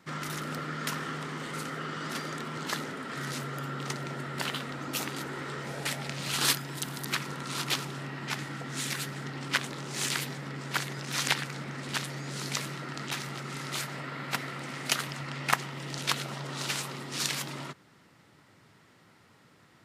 The sound of me somewhat casually walking on some gravel while wearing sandals.
Recorded in Winter Park, Colorado, United States of America, on Wednesday, July 17, 2013 by Austin Jackson on an iPod 5th generation using "Voice Memos."
An isolated sample of the bus in the background is at the beginning of the sound.